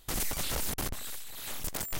Glitch Element 17
Glitch production element sourced from an Audacity Databending session
databending, raw, data, glitch, production-element